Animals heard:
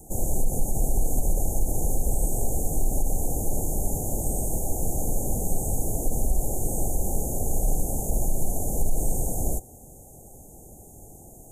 Brown Creeper, Mountain Chickadee